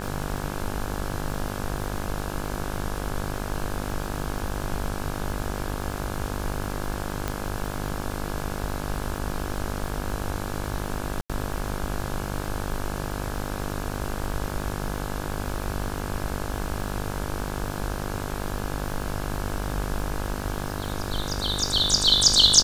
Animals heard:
Ovenbird